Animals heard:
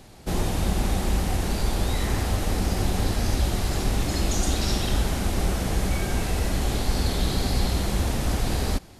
Common Yellowthroat, Eastern Wood-Pewee, House Wren, Wood Thrush